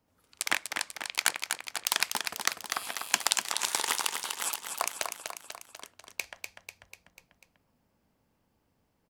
Chugging Water
Bottle, Chugging, Water